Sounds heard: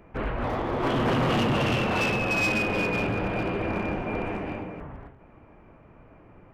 fixed-wing aircraft and airplane, aircraft, vehicle